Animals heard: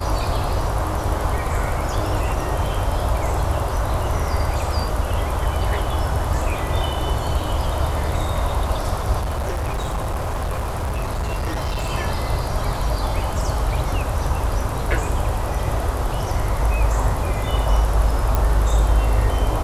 Gray Catbird, Red-winged Blackbird, Wood Thrush, unidentified bird